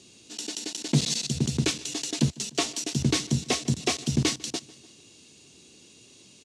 skipping rocks.R
studdering amen loop created in pro tools....
amen, brother, chopped, drum-and-bass, drums, jungle, loop, loops, twisted, winstons